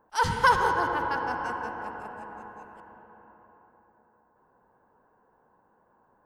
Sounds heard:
laughter, human voice